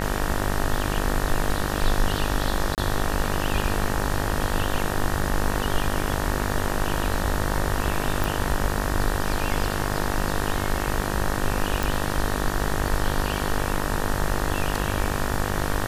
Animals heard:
Ovenbird, Red-eyed Vireo